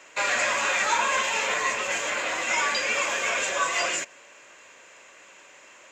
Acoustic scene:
crowded indoor